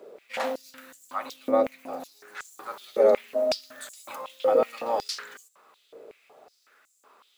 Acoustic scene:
restaurant